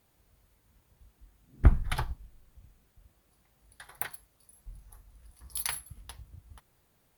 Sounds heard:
door open close, keychain